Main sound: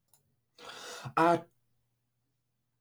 sneeze